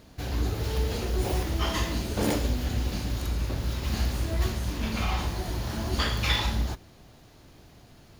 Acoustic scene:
restaurant